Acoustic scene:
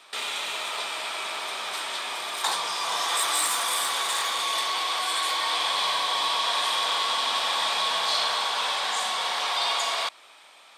subway